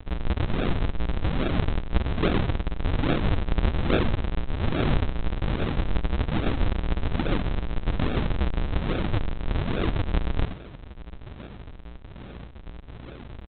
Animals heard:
Ovenbird